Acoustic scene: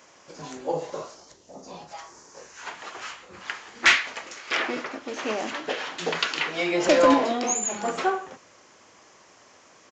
crowded indoor